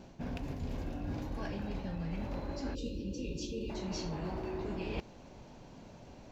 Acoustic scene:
bus